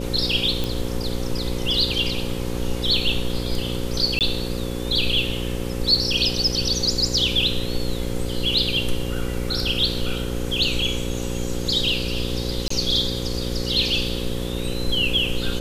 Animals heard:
American Crow, Black-and-white Warbler, Chestnut-sided Warbler, Eastern Wood pewee, Ovenbird, Red-eyed Vireo